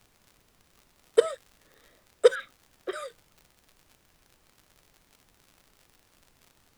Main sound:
cough